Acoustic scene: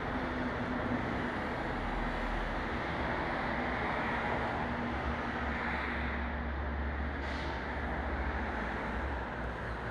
street